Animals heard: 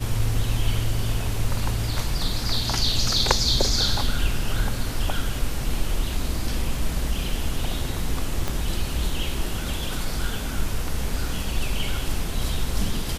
American Crow, Ovenbird, Red-eyed Vireo